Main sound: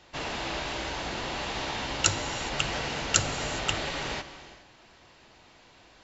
valve